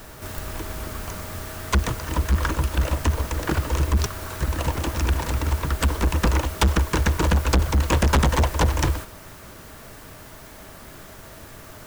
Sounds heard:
typing, domestic sounds and home sounds